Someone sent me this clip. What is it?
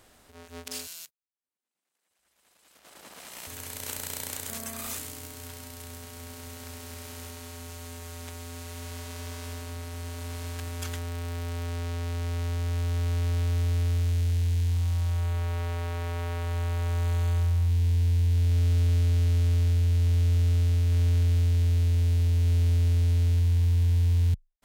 carmelo pampillonio emf reel
Created by Carmelo Pampillonio for use in the Make Noise Morphagene.
The chaotic vibratory ecologies of electromagnetic fields emitted from all the technological instruments and interfaces involved in this project. These ambient broadband measurements were taken with various EMF sensors, where the discharges of imperceptible energies are rendered sensible as symphonic microsounds which impart the extent to which our surrounding spaces are not simply passive backgrounds. The art of magnetic field recording is intriguing precisely because it makes us privy to vibrations of an inhuman axis, making it a form of non-anthropocentric art.
Part of the “Geophysical Vibrations” Reel pack.
electromagnetic-fields, emf, field, mgreel, nature, rain, resonance, seismic, seismograph, very-low-frequency, vlf, wind